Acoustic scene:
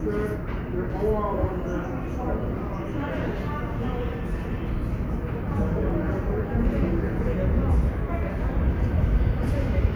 subway station